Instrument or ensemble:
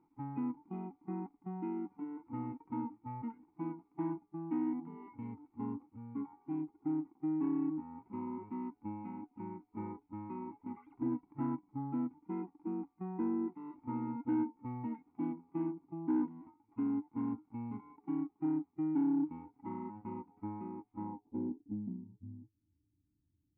acoustic guitar